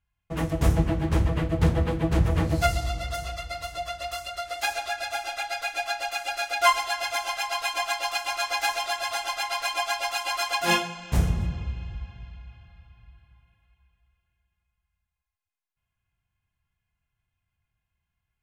Drums and Strings dramatic intro
A String and Drum Intro made for dramatic movie scenes. It s Composed with Sequioa and under the use of Kontakt Sampler with varius Lexicon Reverbs.
Cineastic, cinema, Cinematic, Classic, drama, dramatic, dramatik, Drums, Ensamble, Epic, Epic-Drums, Epic-Percusion, fear, film, kino, Klassik, Loop, Mike, Mike-Woloszyn, movie, Percusion, score, sinister, Strings, thrill, Tunk, Woloszyn